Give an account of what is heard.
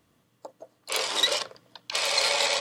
Dialing numbers on a rotary phone. Then, hanging and hanging up. You can hear the bell inside the phone when hanging.